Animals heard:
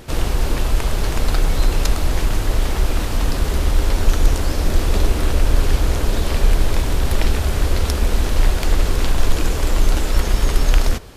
American Redstart, Black-and-white Warbler